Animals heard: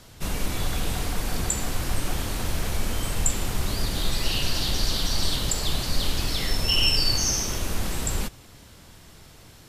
Black-throated Green Warbler, Eastern Phoebe, Ovenbird, Scarlet Tanager